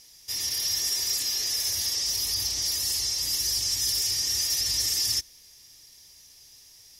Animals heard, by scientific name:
Thopha saccata